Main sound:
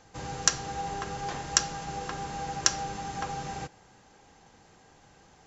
valve